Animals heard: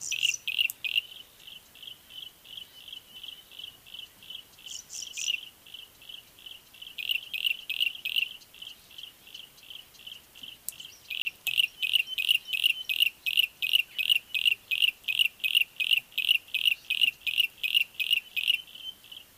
Pale Prinia, Yellow-breasted Apalis